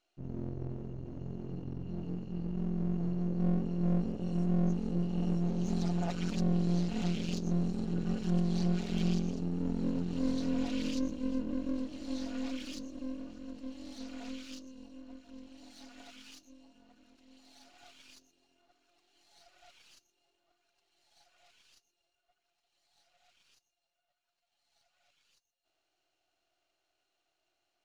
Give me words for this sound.
A very dark and brooding multi-sampled synth pad. Evolving and spacey. Each file is named with the root note you should use in a sampler.
dark, multi-sample, ambient, synth, multisample, granular